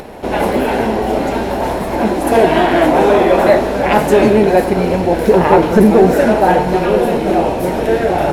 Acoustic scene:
subway station